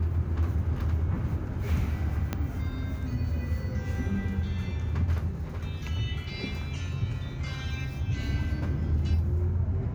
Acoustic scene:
bus